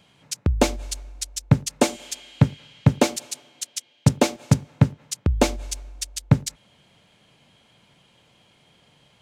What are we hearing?
l4dsong loop couplet
More sophisticated version of the couplet / break drumloop
bass, drum, hiphop, loop, rythm, samples, tr808